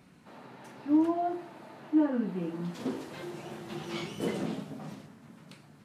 This Lift Is Going Down, Doors Closing.
Recorded on iPhone 6 Plus.
down, elevator, field-recording, lift, night, supermarket, up